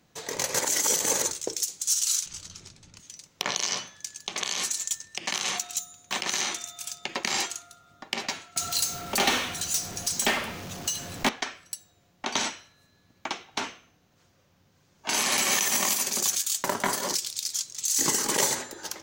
Drawer silverware forks and spoons
fork, spoons, cutlery, metal, drawer, forks, knife, spoon, silverware, kitchen